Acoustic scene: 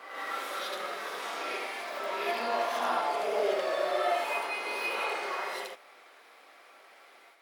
crowded indoor